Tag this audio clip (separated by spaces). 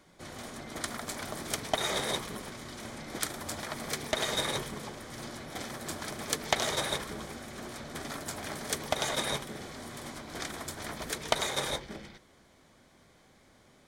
photocopier copies office